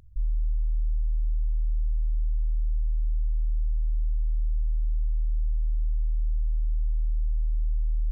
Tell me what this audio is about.
fx-bass-01
Deep bass fx.
fx, bass